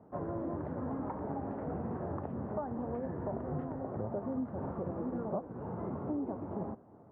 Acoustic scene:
crowded indoor